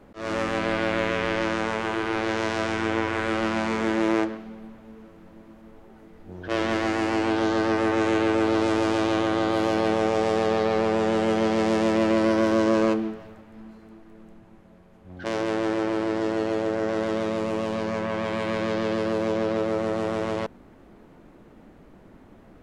Ship Horn
an impressive horn of a giant cruiser ship in the harbour of Hamburg